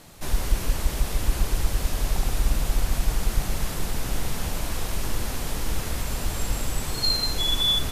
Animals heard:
Black-capped Chickadee, Golden-crowned Kinglet